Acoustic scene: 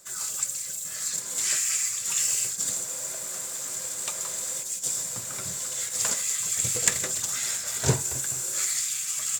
kitchen